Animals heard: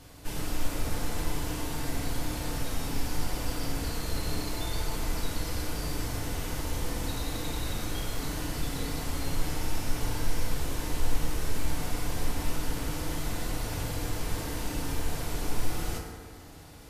Winter Wren